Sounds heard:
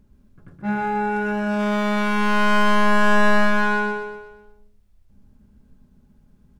bowed string instrument, musical instrument, music